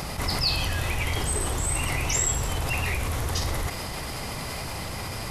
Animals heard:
Gray Catbird